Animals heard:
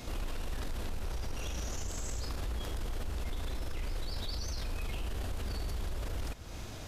Magnolia Warbler, Northern Parula, Red-eyed Vireo